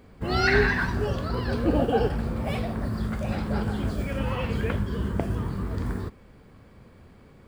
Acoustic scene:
park